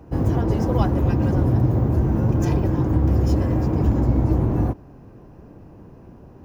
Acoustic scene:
car